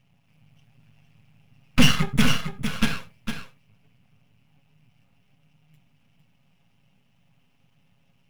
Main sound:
cough